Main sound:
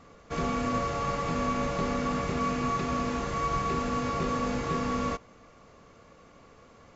slide rail